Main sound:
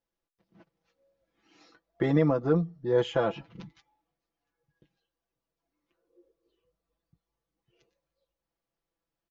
cough